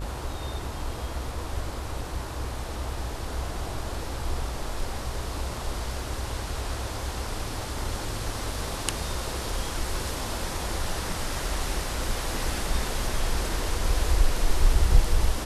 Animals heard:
Black-capped Chickadee